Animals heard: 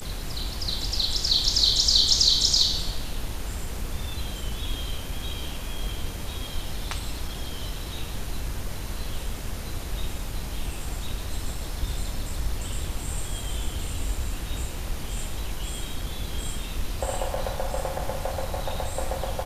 Blue Jay, Dark-eyed Junco, Ovenbird, Red-eyed Vireo, Unknown, Yellow-bellied Sapsucker